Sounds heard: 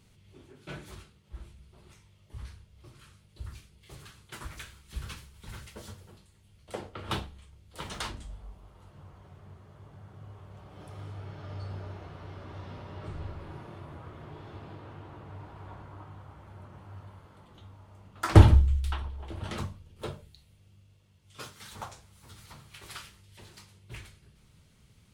footsteps, window open close